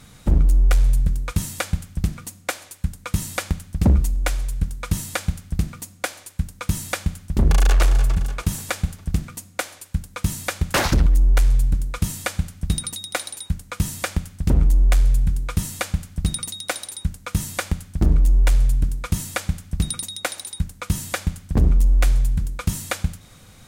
sped up break using sounds from this website